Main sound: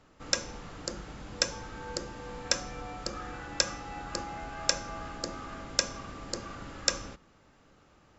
valve